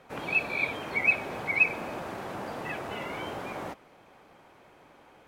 Song-Thrush
Song thrush singing on a windy morning.
birds, bird-song, dawn, field-recording, song-thrush